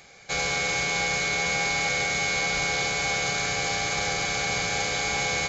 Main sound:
pump